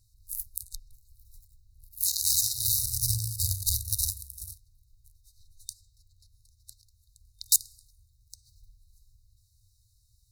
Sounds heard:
packing tape and duct tape, tearing, domestic sounds and home sounds